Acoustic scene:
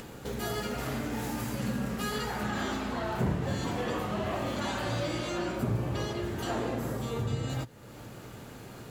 cafe